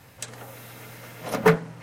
The source of this sound is and about 7 years old CD mechanic LG.